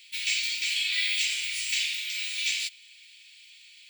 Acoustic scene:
cafe